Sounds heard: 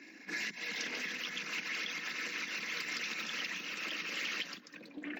running water